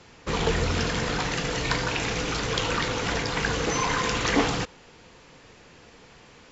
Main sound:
pump